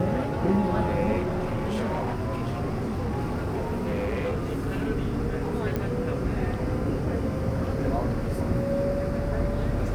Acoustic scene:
subway